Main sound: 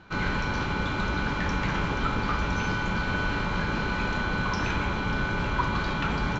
pump